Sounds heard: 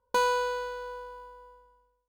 acoustic guitar, guitar, plucked string instrument, musical instrument, music